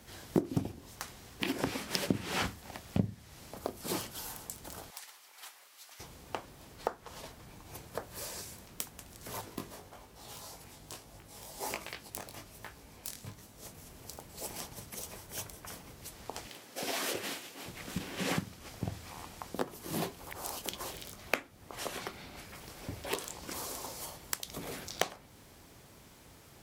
concrete 16d trekkingshoes onoff
Putting trekking shoes on/off on concrete. Recorded with a ZOOM H2 in a basement of a house, normalized with Audacity.